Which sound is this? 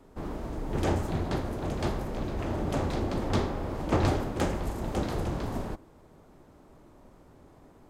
filsoe windy shed
I'm inside a shed that ornithologists use to hide in, while watching birds. It was pretty windy, and a couple of windows were rattling every now and then. A little spooky atmosphere.
Recorded with an olympus ls-100, internal mics.